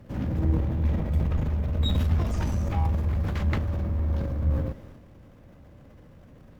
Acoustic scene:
bus